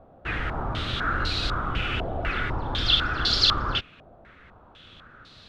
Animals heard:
American Crow, Ovenbird, Red-eyed Vireo